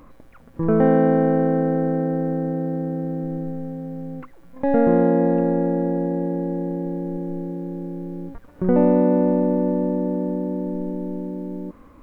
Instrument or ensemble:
electric guitar